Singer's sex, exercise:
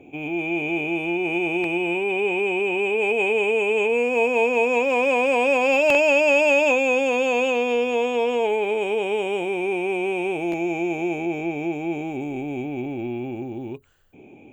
male, scales